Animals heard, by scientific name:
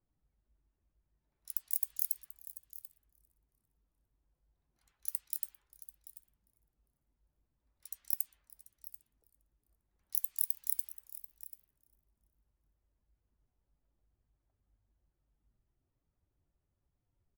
Barbitistes yersini